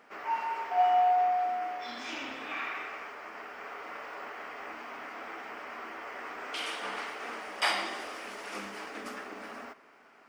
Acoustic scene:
elevator